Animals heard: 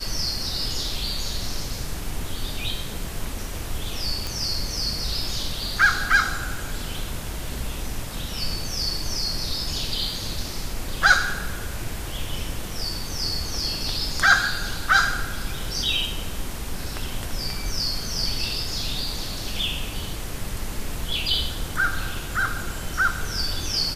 American Crow, Blackburnian Warbler, Hermit Thrush, Louisiana Waterthrush, Red-eyed Vireo